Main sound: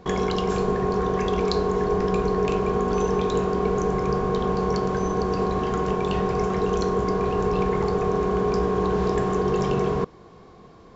pump